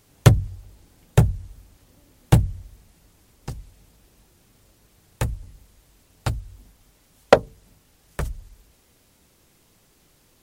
Bashing, Car Interior, Singles, A
Raw audio of bashing several times on the interior of a car. This version is with single bashes at regular intervals.
An example of how you might credit is by putting this in the description/credits: